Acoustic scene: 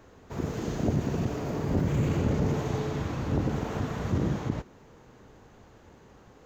street